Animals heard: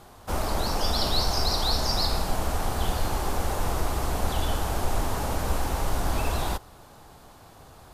Blue-headed Vireo, Common Yellowthroat, Ovenbird